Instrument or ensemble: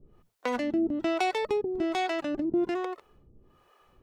acoustic guitar